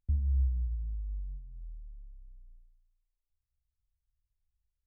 A bass-driven, low sound that gives the feel of time slowing down. I needed something for a bullet time project and messed around in FL Studio for a few minutes and came up with this. I am not a sound guru, but it got the job done.
bass, bullet-time, slowdown